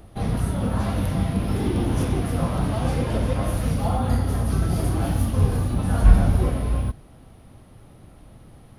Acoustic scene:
cafe